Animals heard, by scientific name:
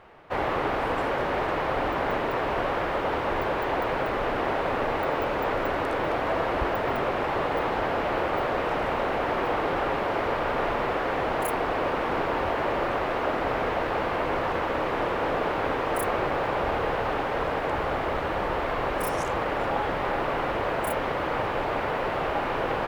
Pholidoptera griseoaptera